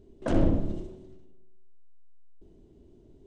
Estlack doorslam rvrb 3shrt
car door slam with reverb, pitch modification, eq